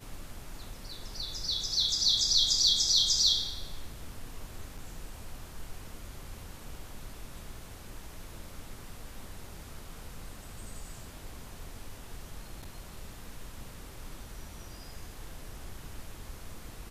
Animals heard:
Black-throated Green Warbler, Blackburnian Warbler, Ovenbird